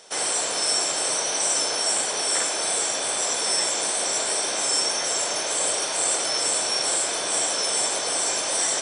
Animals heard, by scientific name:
Phyllomedusa distincta